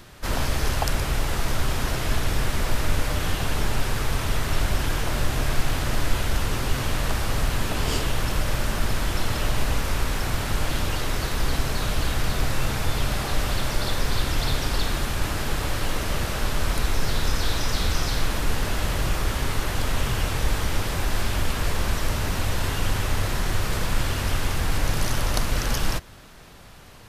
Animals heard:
Ovenbird